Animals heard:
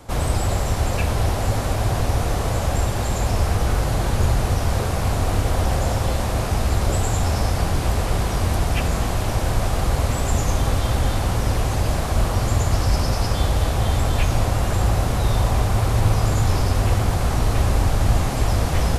Black-capped Chickadee, Common Grackle